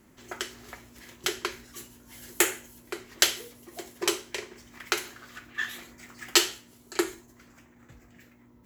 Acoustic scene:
kitchen